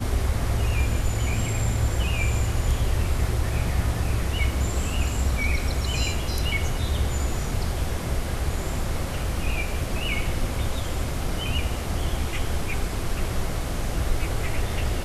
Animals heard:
American Robin, Cedar Waxwing, Common Grackle, Song Sparrow